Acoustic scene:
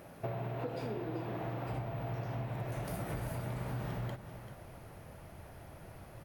elevator